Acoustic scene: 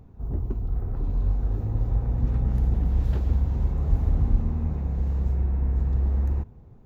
car